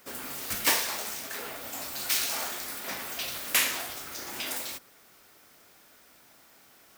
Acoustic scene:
restroom